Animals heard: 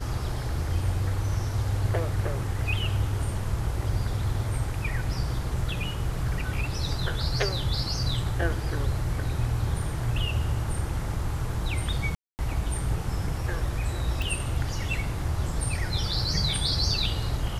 Common Yellowthroat, Gray Catbird, Song Sparrow, unidentified bird